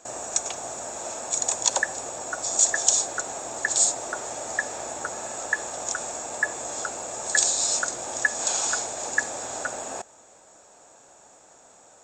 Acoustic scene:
car